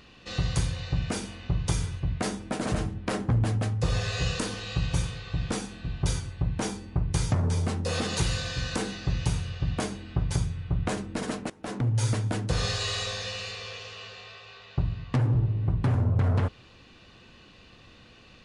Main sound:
drums